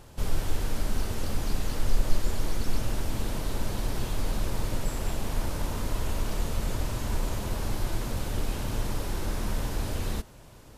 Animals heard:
Nashville Warbler, Ovenbird